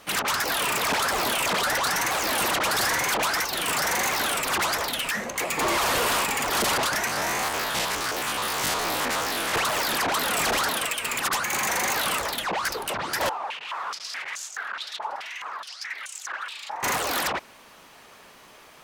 Spoke Spinna 05
Da spoke, da spins, da storted. Field recording of a bike tire spinning, ran through several different custom distortions.
bicycle, click, distorted, noise, spoke, static, weird